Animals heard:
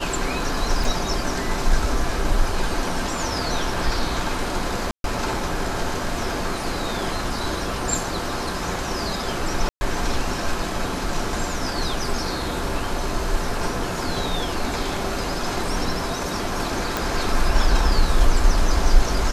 Common Tody-Flycatcher, Rufous-collared Sparrow